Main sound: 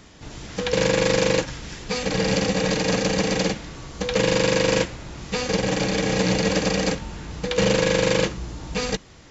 slide rail